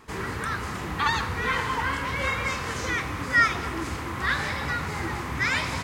Quiet evening, IJburg, Amsterdam, street noises, kids play. Recorded with a Sony PCM-D100. It is a loop.